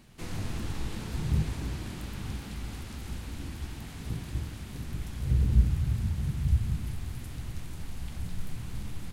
Rainy City
This is actually my favorite sound yet! There was a church clock going off at the time I was recording this, but, alas, I foolishly did not have my windscreen on, and I had to edit it out. Loopable.
city, field-recording, rain